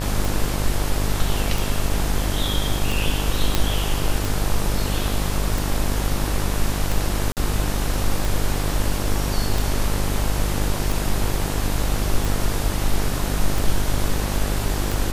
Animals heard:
Black-throated Green Warbler, Red-eyed Vireo, Scarlet Tanager